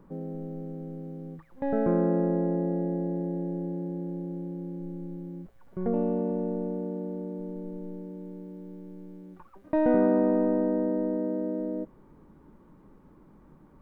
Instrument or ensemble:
electric guitar